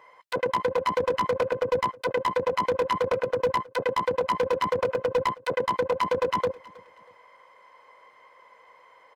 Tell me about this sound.
Electronic Beat 140 BPM
Here's a quick electronic beat I made in pro tools. I created it using the vacuum plugin. The beat is in 4/4 and has a BPM of 140.
I haven't edited the sound in anyway outside of vacuum i.e. no EQ or compression
140-Bpm, 4-Bars, techno